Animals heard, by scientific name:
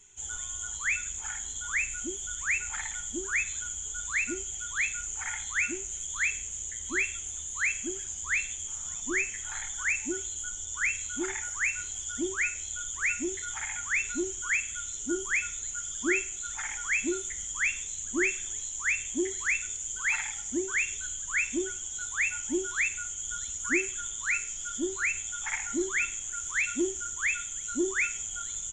Boana raniceps, Leptodactylus fuscus, Leptodactylus labyrinthicus